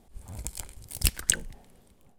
egg - crack 01
Cracking an egg into a glass bowl.
crack, egg, egg-shell, shell